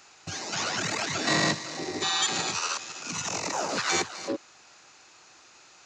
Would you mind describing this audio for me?
Error sounds
Sounds like the errors of a sci-fi computer